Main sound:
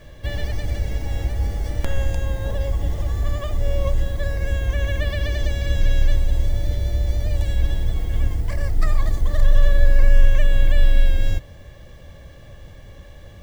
mosquito